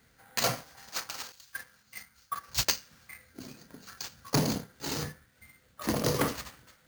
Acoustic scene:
restroom